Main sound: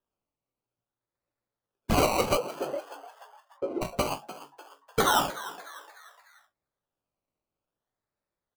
cough